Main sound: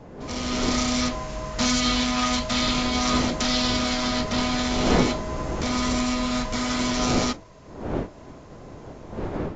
slide rail